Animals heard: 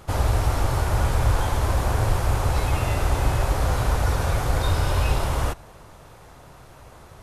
Canada Goose, Wood Thrush